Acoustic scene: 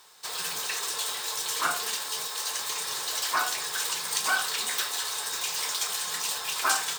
restroom